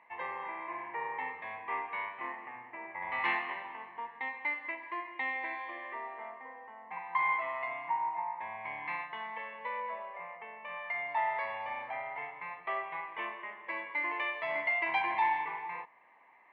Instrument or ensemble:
solo piano